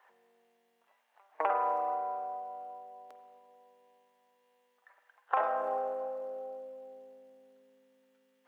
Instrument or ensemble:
electric guitar